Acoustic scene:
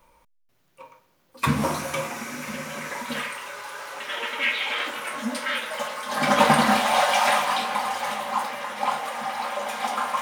restroom